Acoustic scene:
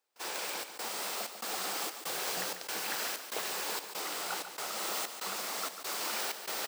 park